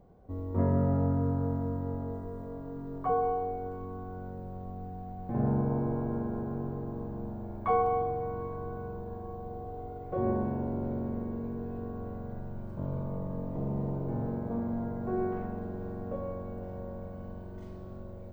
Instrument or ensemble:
solo piano